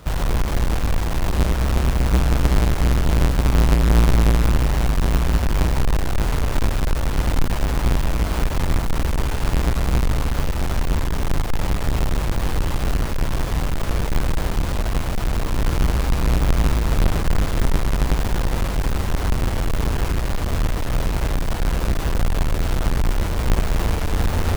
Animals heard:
Cedar Waxwing, Red-breasted Nuthatch